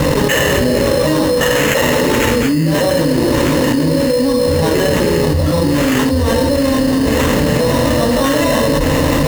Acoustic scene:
crowded indoor